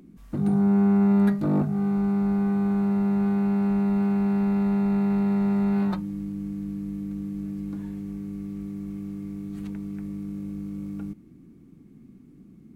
lamp2 amplified
Fluorescent lamp starts with a ballast making 50 Hz noise with different sounds
50hz, fluorescent-lamp, lamp, noise